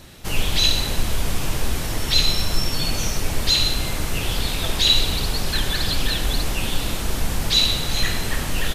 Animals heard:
American Robin, Black-throated Green Warbler, Common Yellowthroat, Red-eyed Vireo